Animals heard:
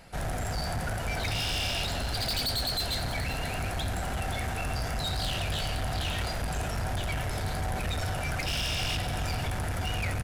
American Robin, Gray Catbird, Red-winged Blackbird